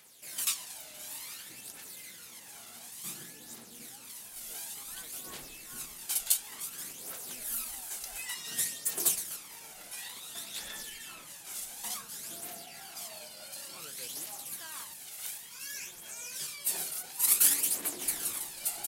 zone de securite
filed-recording, Kalina, machine